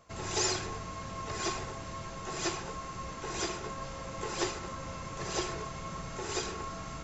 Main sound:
slide rail